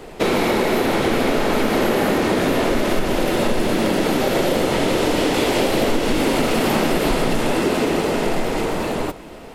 train passing by
Recording on a czech railwaystation. Zoom HN4
by, pass, passing, rail, train